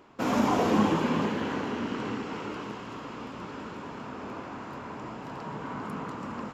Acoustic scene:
street